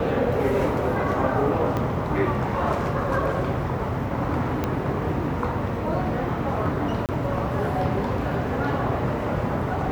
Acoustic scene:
crowded indoor